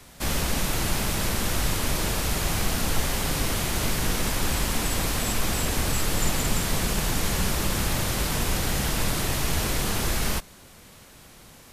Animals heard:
Golden-crowned Kinglet